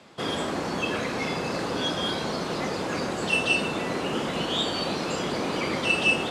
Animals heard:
Hawaii Amakihi, Iiwi